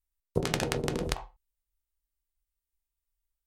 pop n hiss
Weird sound made with Garageband.
weird, death-grips, factory, texture, pneumatic, surreal, analog, abstract, electronic, noise, sample, distortion, giger, experimental, hiss, machine, biomechanical